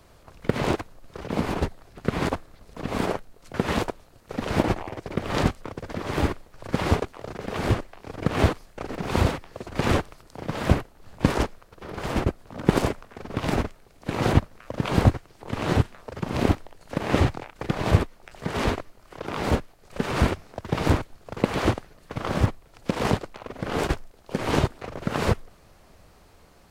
STE-015 snowshoe
Walking in very soft snow while wearing snowshoes.
crunch, foley, snowshoe, snow, walk, winter, geotagged